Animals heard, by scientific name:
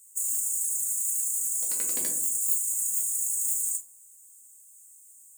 Pholidoptera griseoaptera